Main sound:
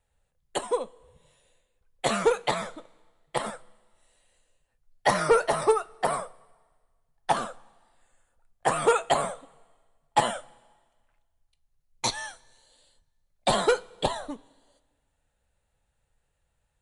cough